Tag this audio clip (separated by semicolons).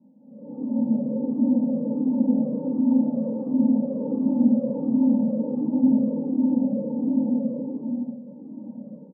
wind; granular; drone